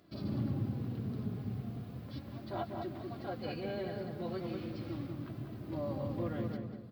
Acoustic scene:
car